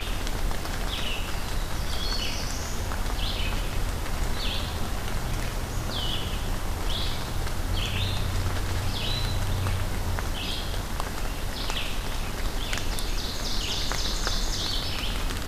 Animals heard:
Black-throated Blue Warbler, Ovenbird, Red-eyed Vireo